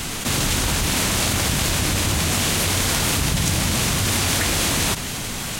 rain porch light medium heavy
heavy, light, medium, porch, rain